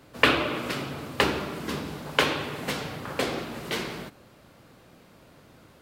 Walking up inside an office stairway
Door to stairwell opens and closes and someone walks up two sets of stairs, the first one slighty faster than the second. Then another door is opened and the walker enters an office where music is playing very softly and there's a bit of an office din. The office portion can also sound like entering a hotel lobby or outer waiting area of a symphony orchestra concert.
The stairwell is concrete and metal. It's very echo-y.
Recorded on a Samsung Galaxy S3